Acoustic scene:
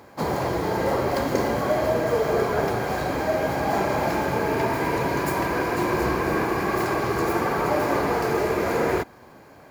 subway station